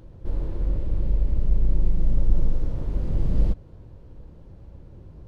Sand and Wind Atmo
Amb, Ambiance, Ambience, Ambient, Atmo, Atmosphere, Cinematic, Creepy, Dark, Drone, Eerie, Environment, Fantasy, Film, Horror, Movie, Oriental, Sand, Scary, Sci-Fi, Sound, Sound-Design, Spooky, Strange, Wind